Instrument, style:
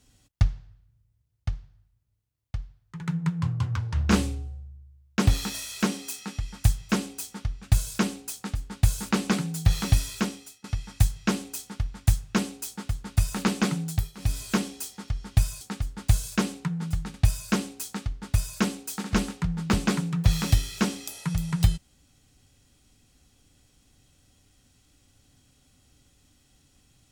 drum kit, jazz